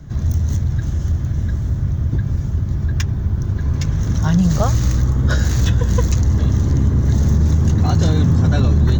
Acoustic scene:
car